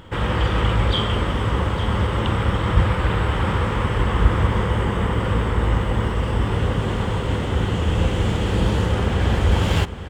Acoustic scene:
residential area